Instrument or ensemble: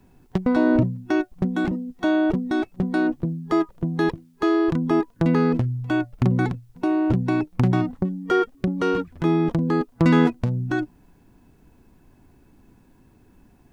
acoustic guitar